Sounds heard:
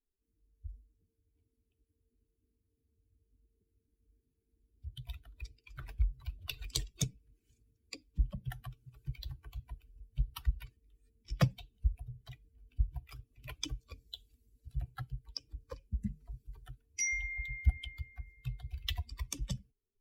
keyboard typing, phone ringing